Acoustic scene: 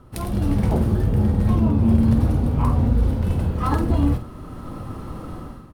bus